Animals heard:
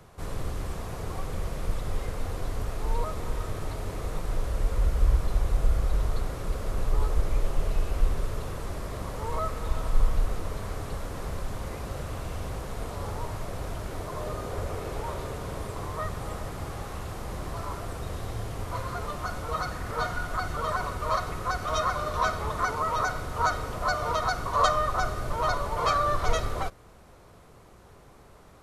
Canada Goose, Red-bellied Woodpecker, Red-winged Blackbird